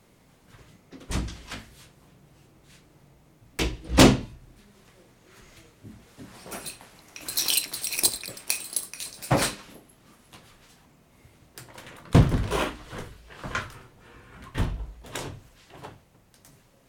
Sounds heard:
door open close, keychain, window open close